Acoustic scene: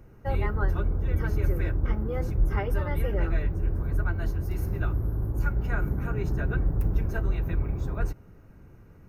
car